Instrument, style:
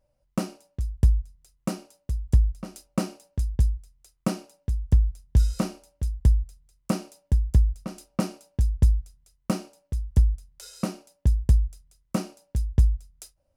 drum kit, rock